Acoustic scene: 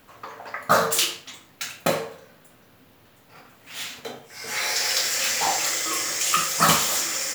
restroom